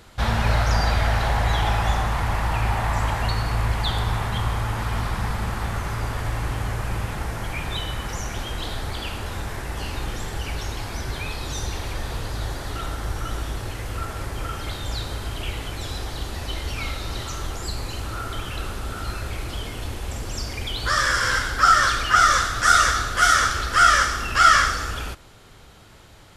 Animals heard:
American Crow, Gray Catbird